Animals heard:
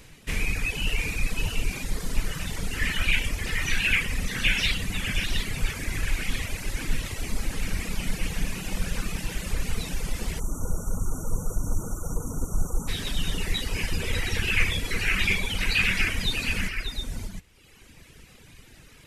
Apapane, Omao, Red-billed Leiothrix